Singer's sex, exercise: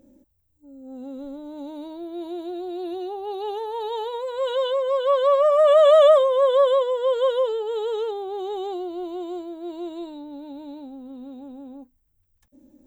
female, scales